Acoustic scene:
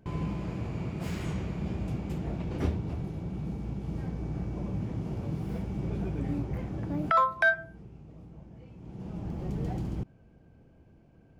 subway